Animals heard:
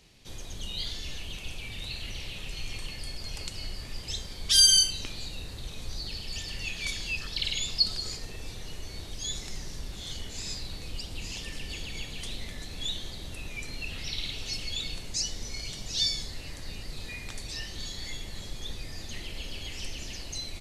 Apapane, Chinese Hwamei, Hawaii Amakihi, Hawaii Creeper, Iiwi, Warbling White-eye